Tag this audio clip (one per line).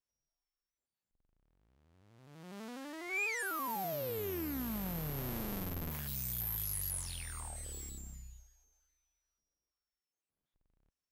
doepfer
lofi
synthetised
Modular
FX
digital